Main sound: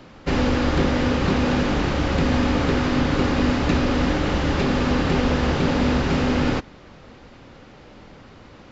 slide rail